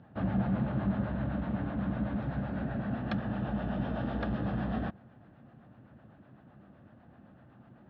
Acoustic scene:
residential area